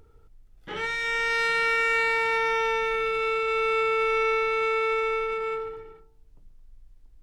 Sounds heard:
bowed string instrument, musical instrument, music